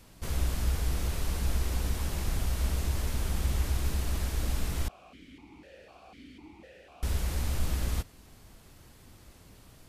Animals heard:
Dark-eyed Junco